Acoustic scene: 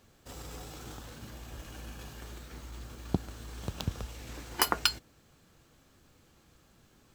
kitchen